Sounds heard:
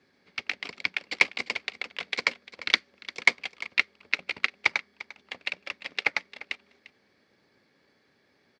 computer keyboard, typing, domestic sounds and home sounds